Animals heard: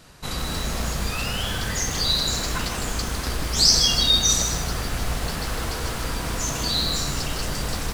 Clay-colored Thrush, Orange-billed Nightingale-Thrush